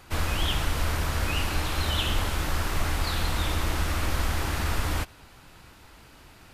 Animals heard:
Red-eyed Vireo, Scarlet Tanager